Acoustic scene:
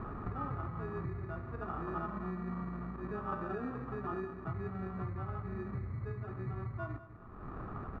cafe